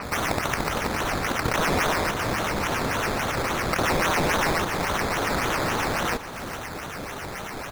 Cicadas24bit
A stereo recording of close, mid and far 17 year cicadas in the mid-atlantic US.
bugs, cicadas, locust